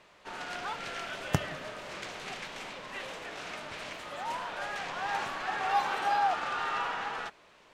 Norwegian football match/soccer game ambience
General ambience recorded from the football match between Viking and Sarpsborg on Sunday November 11th at the Viking football stadium in Stavanger, Norway. The ambience was recorded with the Zoom H6 and its XY stereo capsule.
game, norway, tippeliga, viking, xy